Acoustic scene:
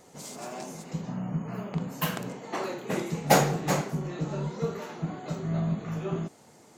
cafe